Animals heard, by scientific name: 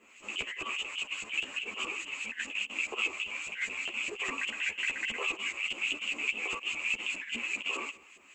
Boana bischoffi, Boana faber, Leptodactylus latrans, Sphaenorhynchus surdus